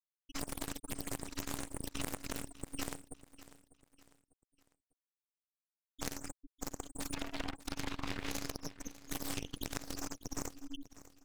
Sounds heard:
rattle